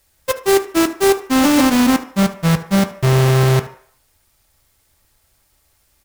short bach melody
This is a small extract of a bach piece, cant remember what its called. It was created on a novation supernova II which is a analogue sound modelling digital synth. The patch is very simple, a distorted saw wave with a slightly delayed attack mixed with white noise.
mono, synth, Bach, sawtooth, short, wendy-carlos, supernova-II, monophonic, noise